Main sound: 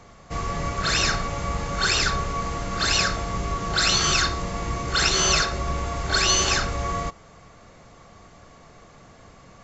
slide rail